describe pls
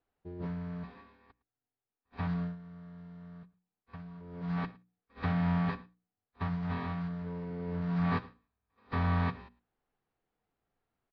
A wacom-tablet live improvisation of a spectral-analysis of a piano recording